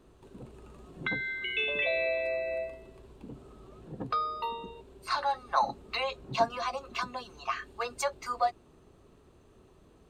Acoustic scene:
car